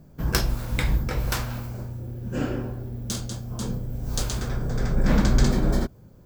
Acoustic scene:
elevator